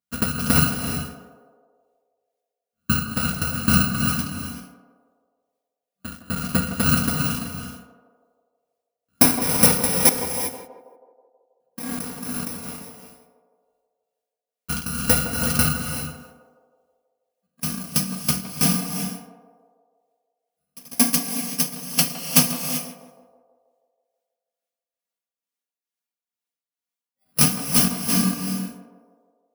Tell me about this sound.
Sound port - Sound effects
As a knock on the door with your hand as you knock on the door and I play you?
Alien, effects, media, port, Radio, Recording, Sound